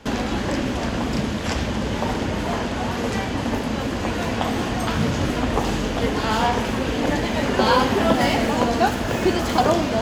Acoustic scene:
crowded indoor